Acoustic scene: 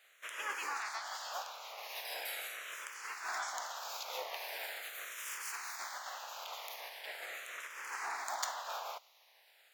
residential area